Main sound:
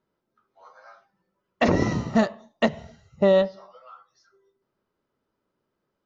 cough